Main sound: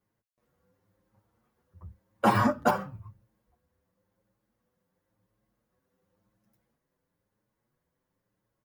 cough